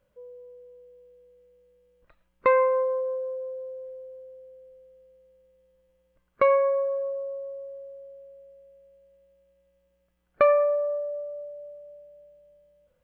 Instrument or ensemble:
electric guitar